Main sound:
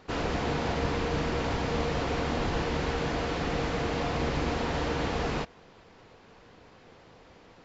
fan